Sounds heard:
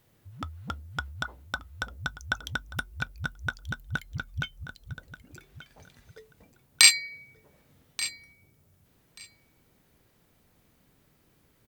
chink and clink, liquid, glass